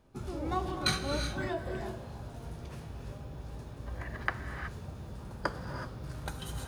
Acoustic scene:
restaurant